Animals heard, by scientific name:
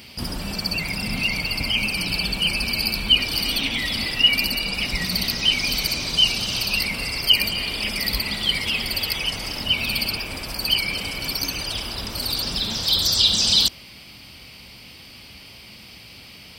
Gryllus veletis